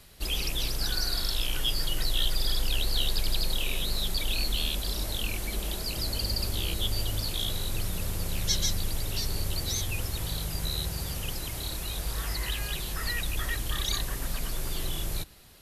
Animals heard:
Erckel's Francolin, Eurasian Skylark